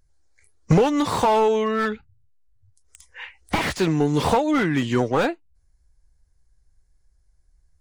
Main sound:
speech